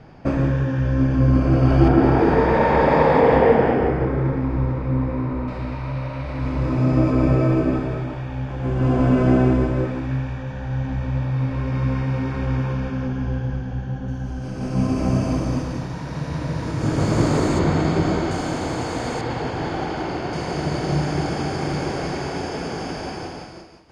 cw monk3
I made this from 10-12 different voices, stretch and reverb it. Just listen.
throat, tibet, vocal, sing, monk, synthesized, drone